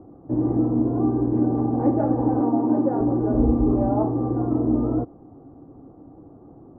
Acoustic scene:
cafe